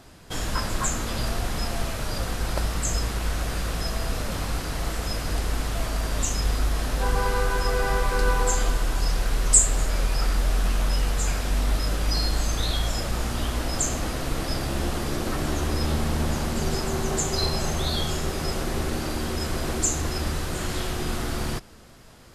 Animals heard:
Rufous-capped Warbler